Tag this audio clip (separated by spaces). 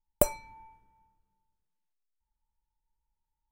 wine glass clinking crystal wine-glass clink